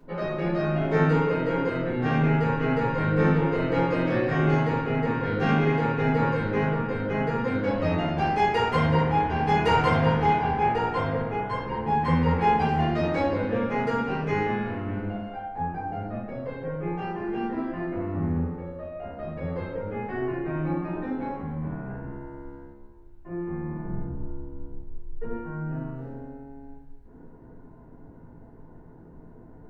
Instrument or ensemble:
solo piano